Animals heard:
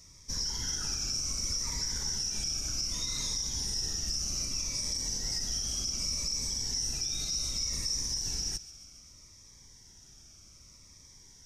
Hauxwell's Thrush, Piratic Flycatcher, Thrush-like Wren